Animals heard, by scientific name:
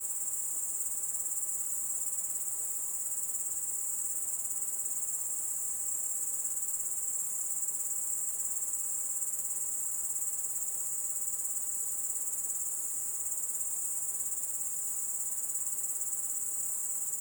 Tettigonia cantans